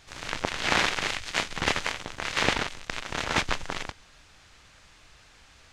VINYL NOISES 3
vinyl record noise
quasi